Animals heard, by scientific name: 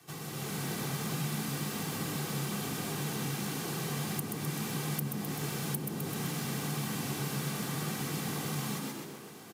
Tylopsis lilifolia